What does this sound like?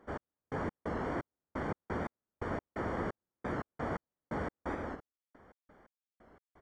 08.River-Foyers-Rapids
Recording of the rapids on Foyers River.
field-recording, rapids, river